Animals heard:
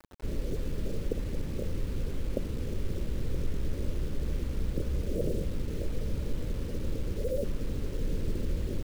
Black-and-white Warbler, Black-throated Green Warbler